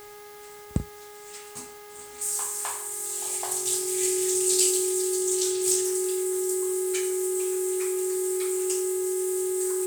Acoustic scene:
restroom